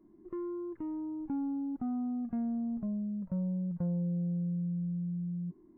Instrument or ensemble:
electric guitar